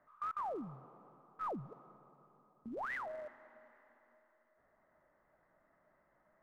robots have feelings
some small voice ideas for a robotic character.